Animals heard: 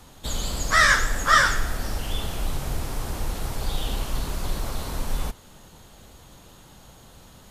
American Crow, Black-and-white Warbler, Ovenbird, Red-eyed Vireo